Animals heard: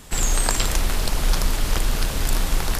Black-and-white Warbler